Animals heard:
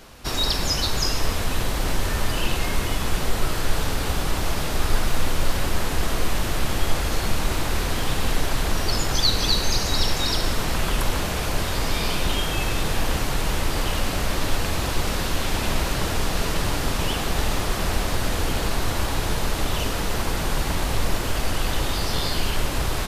Hermit Thrush, Indigo Bunting, Mourning Warbler, Red-eyed Vireo